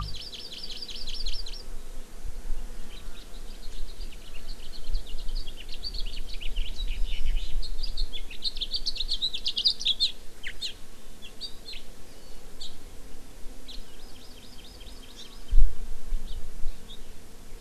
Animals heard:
Hawaii Amakihi, House Finch